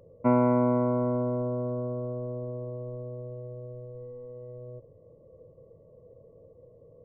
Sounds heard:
acoustic guitar, guitar, plucked string instrument, musical instrument, music